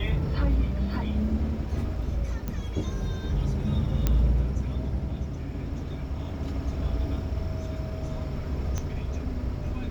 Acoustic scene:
bus